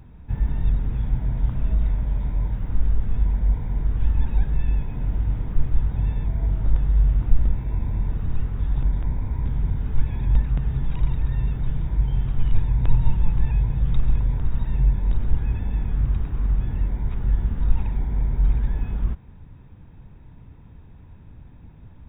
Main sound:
mosquito